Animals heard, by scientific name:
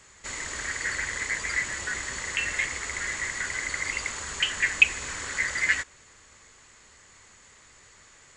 Boana bischoffi, Sphaenorhynchus surdus